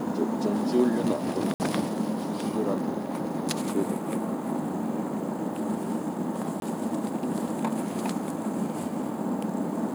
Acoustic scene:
car